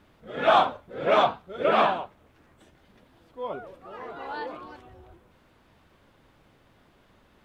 Sound is recorded during a wedding party
A, cheers, crowd, field-recording, four, Hurray, people, round, Sweden, times, wedding